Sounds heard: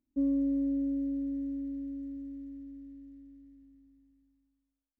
bass guitar, guitar, plucked string instrument, musical instrument, music